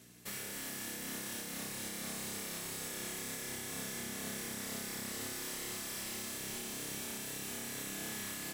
biketire design 02
one of the designs made from a source recording of objects being pressed against a spinning bike tire.
Check out the rest of the pack for other sounds made from the bike tire source recording
abelton, bike, field-recording, processed-sound, reaper, rubber-scratch, scrape, SD702, s-layer, spinning, tire